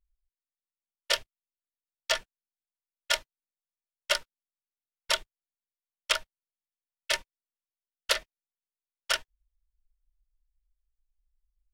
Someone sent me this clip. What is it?
Small Analog clock ticking. Recorded with condenser microphone. No background noise/"white noise".